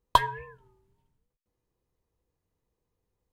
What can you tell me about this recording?
Foley pitchy pot top 07
Recorded the pitchy sound the top of a pot made when being submerged and taken out of water. Recorded on my Zoom H1 with no processing.